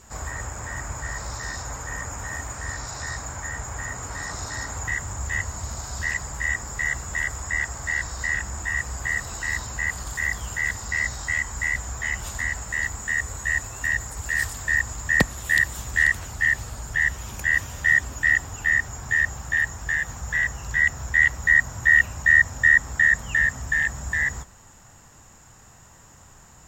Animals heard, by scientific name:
Neocurtilla hexadactyla